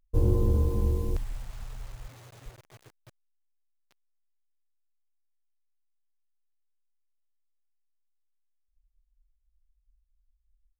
Tension/Horror -- Drumbeats
Composed in MuseScore, synths added with LMMS, additional sound done with Audactiy.
Starts out with bass drums, progresses to synths held on one note, then snares. Double Bass creates rising tension. For bone-clicking sound effects, I just shook a handful of pencils. Cymbals at the end for final climax of the sound.
Released to general public with permission of its creator.
anxiety, anxious, ascending, drama, dramatic, drums, film, horror, increasing, scary, sinister, stinger, suspense, tension, thrill